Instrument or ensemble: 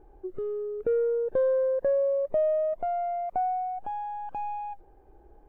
electric guitar